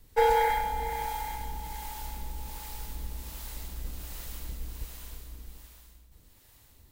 PliersBottom3a-SM58-2ftAway-Pitch-1-Formant-4
I struck the bottom of a wire suspended 9 1/2-inch pressed steel commercial mixing bowl.
I struck the bowl's bottom with a pair of 8-inch Channellock steel pliers.
The audio was recorded through a Shure SM58 stage microphone, through a Roland VT-3 Voice Transformer into Audacity.
The main Pitch in the VT-3 were set down by approximately 20% of an octave.
The Formants on the VT-3 were set down by approximately 80% of an octave.
Detune, Formant, Pitch